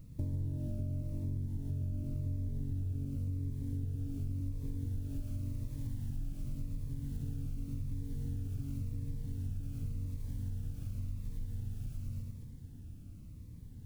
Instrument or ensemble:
grand piano